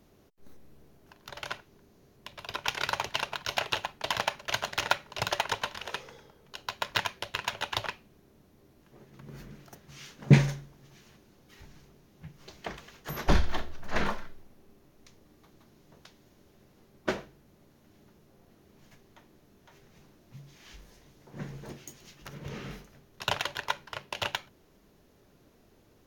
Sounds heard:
keyboard typing, window open close